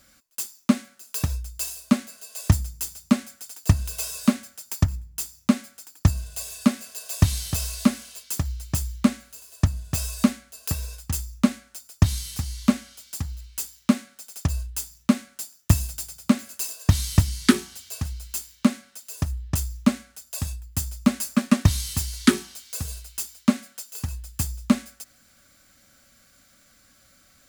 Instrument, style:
drum kit, rock